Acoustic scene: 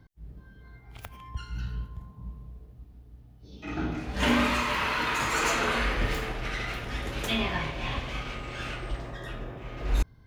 elevator